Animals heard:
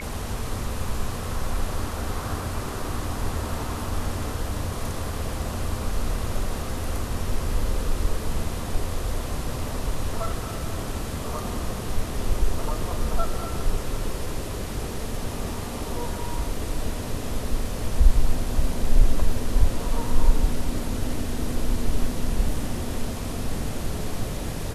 Canada Goose